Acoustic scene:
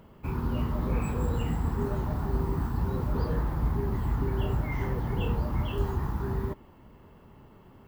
park